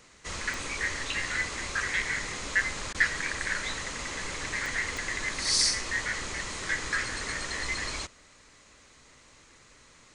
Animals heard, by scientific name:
Boana bischoffi, Boana leptolineata, Sphaenorhynchus surdus